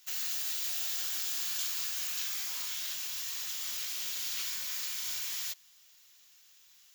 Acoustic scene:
restroom